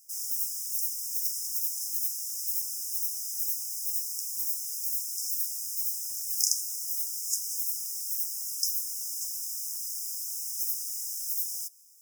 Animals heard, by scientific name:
Platycleis intermedia